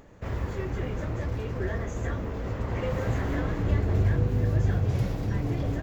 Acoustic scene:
bus